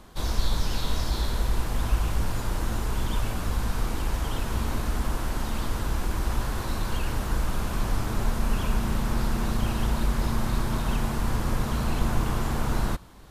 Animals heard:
Ovenbird, Red-eyed Vireo